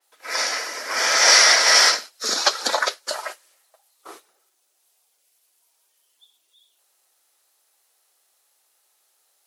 a bear vocalization , real life recording